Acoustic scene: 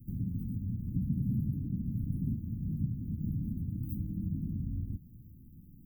bus